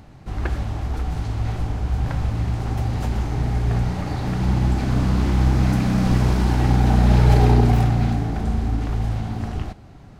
Walking through San Miguel de Allende, MX